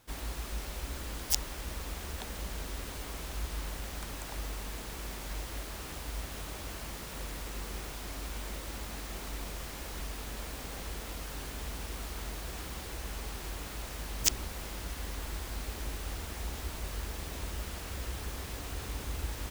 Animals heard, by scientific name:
Leptophyes boscii